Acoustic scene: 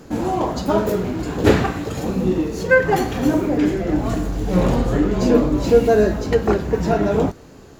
restaurant